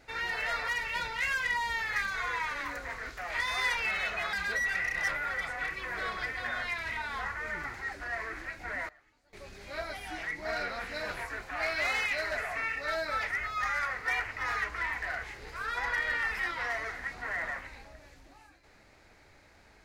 Portugese market traders
Noisy market traders competing for your attention